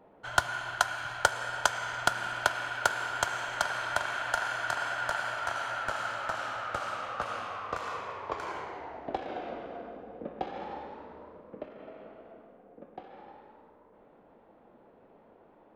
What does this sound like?
Creative Tempo Clock
clock, clockwork, creative, experimental, metronome, tempo, tick, tock